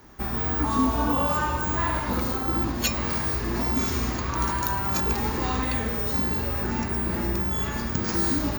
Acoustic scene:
restaurant